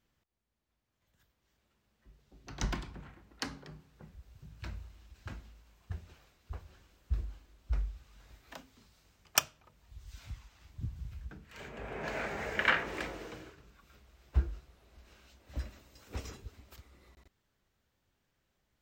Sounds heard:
door open close, footsteps, light switch